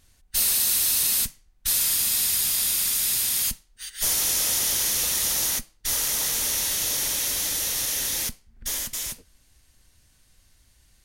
02-2 Compressor Using
Panska, compressor-using, CZ, Czech